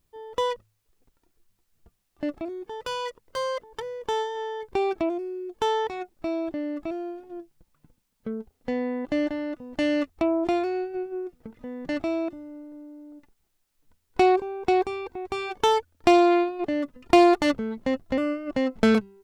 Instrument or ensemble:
acoustic guitar